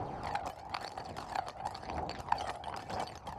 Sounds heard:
keychain